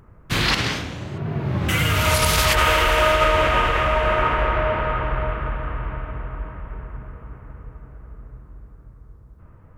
Hit To Explode Game
This is a sound we created to show how simple instruments can make wonderful sounds. All of the sounds it took to make this effect were made in FL Studio by
hip-hop-instrumentals, scoring, soundesign, synthesizer, video-game-music